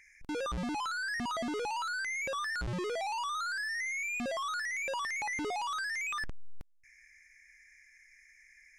Audio demonstration of the shell sort algorithm from a Quick Basic 4.5 example program called SORTDEMO.BAS